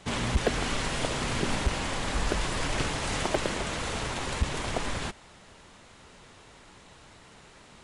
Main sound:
rain